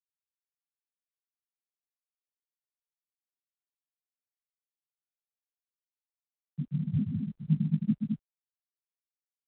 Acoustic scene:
street